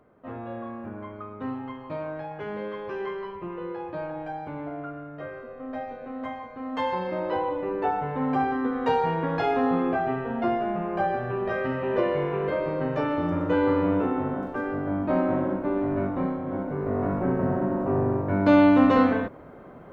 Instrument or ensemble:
solo piano